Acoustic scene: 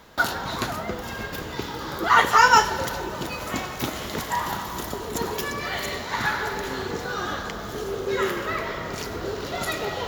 park